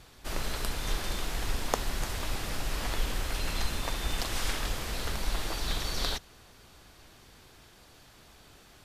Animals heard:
Black-capped Chickadee, Ovenbird